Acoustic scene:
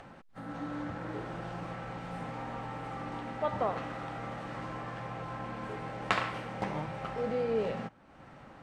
cafe